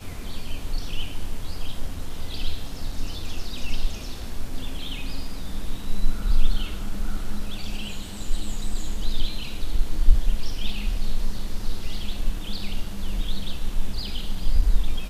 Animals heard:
American Crow, Black-and-white Warbler, Eastern Wood pewee, Ovenbird, Red-eyed Vireo